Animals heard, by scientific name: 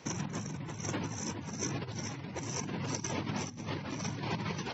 Chorthippus mollis